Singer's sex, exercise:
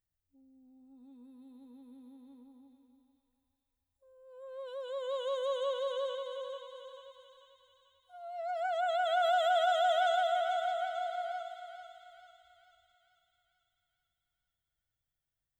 female, long tones